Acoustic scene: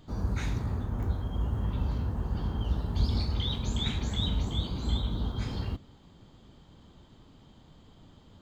park